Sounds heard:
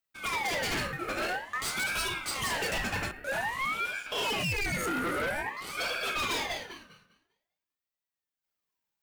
laughter, human voice